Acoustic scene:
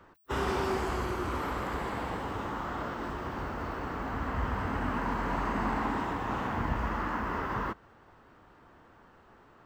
street